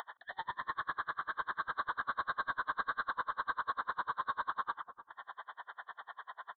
Pig Squealing recorded by Alex